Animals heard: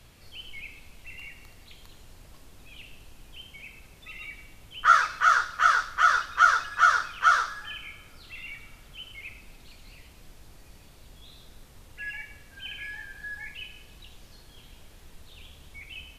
American Crow, American Robin, Blue Jay, Blue-headed Vireo, Red-eyed Vireo